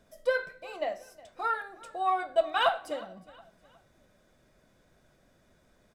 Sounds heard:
yell, shout, human voice